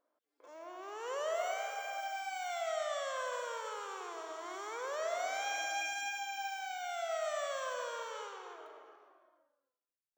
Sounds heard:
motor vehicle (road), siren, vehicle, alarm